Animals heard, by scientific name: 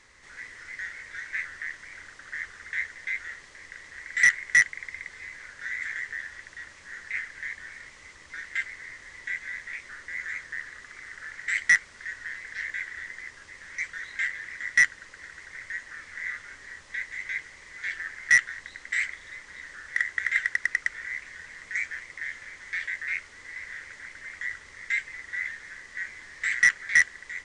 Boana bischoffi